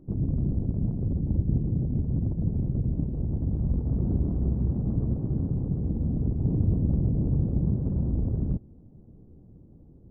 This sound was made by me blowing into the microphone for a 30 seconds. the when I edited it I cut out all the parts in the track where I took another breath of air. And finally I added a low Pass EQ filter, so that I could create that thunder sound. Or it can even be a sand storm ambiance within a dessert terrain.